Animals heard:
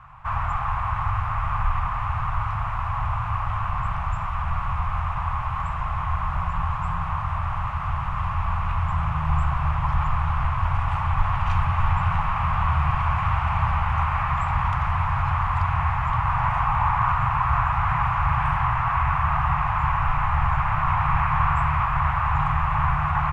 Black-capped Chickadee